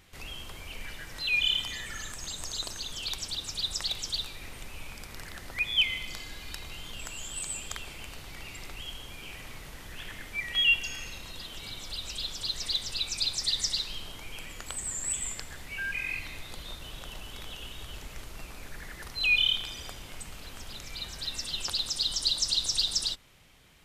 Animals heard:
Bay-breasted Warbler, Black-and-white Warbler, Ovenbird, Rose-breasted Grosbeak, Veery, Wood Thrush